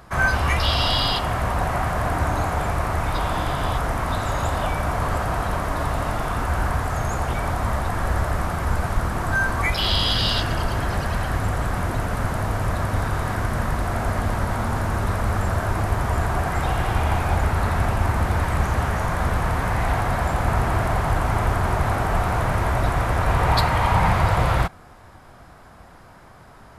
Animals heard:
Red-winged Blackbird, Tufted Titmouse